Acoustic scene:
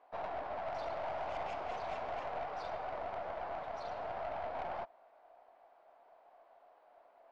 park